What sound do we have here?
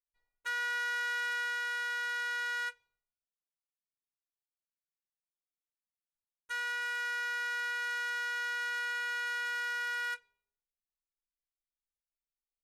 school bus truck horn honk 50m away
bus, honk, horn, school, truck